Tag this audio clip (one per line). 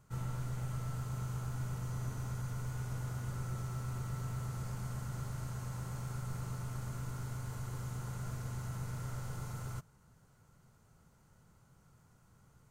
cargo
deck
carrier
ship
industrial
engine
loading
harbour